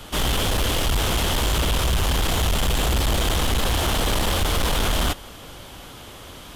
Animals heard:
Golden-crowned Kinglet